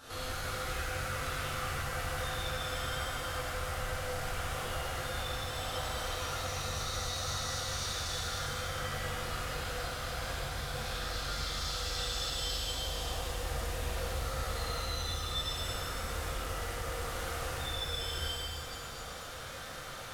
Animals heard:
American Crow, Black-capped Chickadee, Ovenbird, Red-eyed Vireo